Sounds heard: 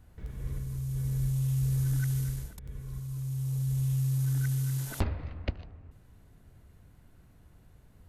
boom, explosion